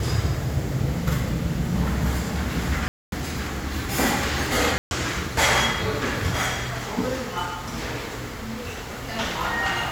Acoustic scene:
restaurant